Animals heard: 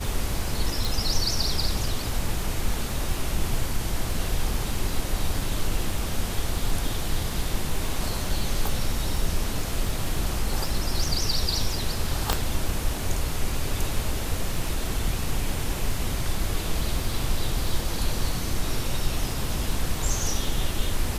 Black-capped Chickadee, Chestnut-sided Warbler, Indigo Bunting, Ovenbird